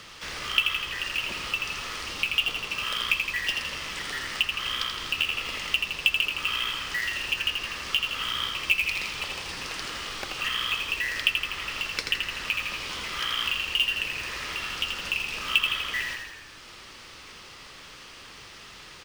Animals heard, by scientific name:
Boana bischoffi, Scinax perereca, Sphaenorhynchus surdus